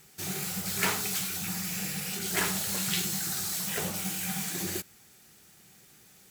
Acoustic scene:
restroom